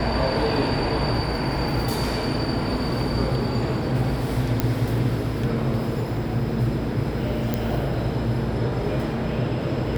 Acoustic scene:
subway station